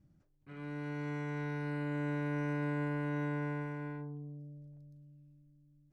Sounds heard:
bowed string instrument, musical instrument, music